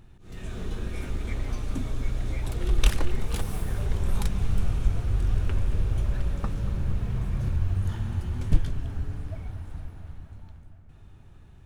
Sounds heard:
vehicle